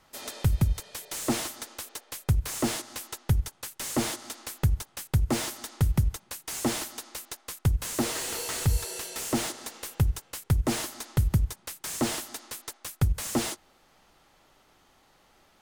CrashBreak2Rideout
Lead, dvizion, Drums, Dream, Heavy, Vocals, 179BPM, DrumAndBass, DrumNBass, Rythem, Fast, DnB, Melodic, Pad, Vocal, Drum, Loop, Bass, Synth, Beat